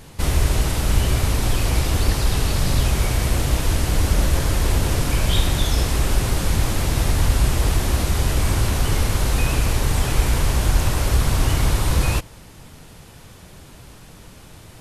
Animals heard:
Gray Catbird